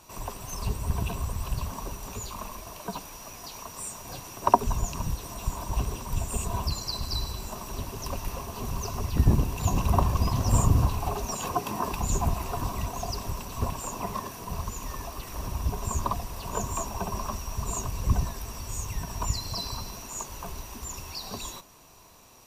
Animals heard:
White-eyed Slaty-Flycatcher